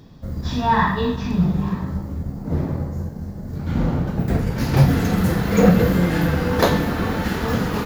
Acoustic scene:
elevator